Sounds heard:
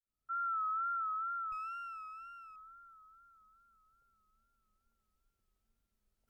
mallet percussion, percussion, musical instrument, music